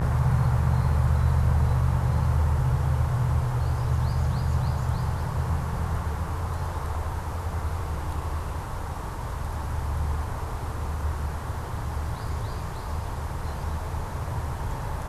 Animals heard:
American Goldfinch